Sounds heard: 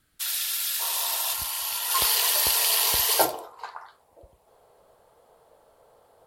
running water